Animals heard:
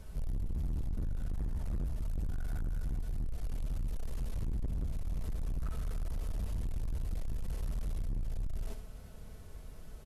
Canada Goose